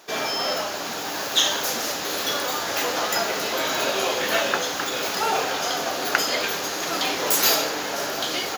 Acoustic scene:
crowded indoor